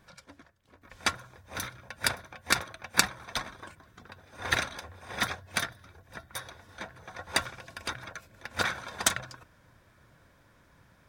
Recently we purchased a scale from IKEA, when we finally got around to using it we realized that it must be off, as I do not weigh 240 lbs. As we did not have a receipt, or the desire to drive 2 hours to return a $10 scale the only course of action left to me was to take the damn thing apart and record its insides. (What else?)
I recorded and edited together around 7 and a half minutes of various configurations and performances of me making some sort of repetitive, engine-like sound. I can foresee myself using these sounds for an old-timey engine or car .
engine, model-t, cheap